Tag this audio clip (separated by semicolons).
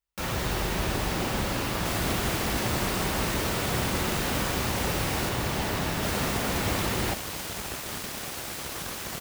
House; Drum; Electronic; Bass-Drum; Sample; Drums; Kick; EDM